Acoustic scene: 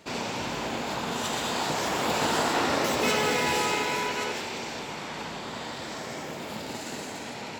street